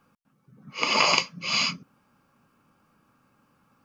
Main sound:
sniff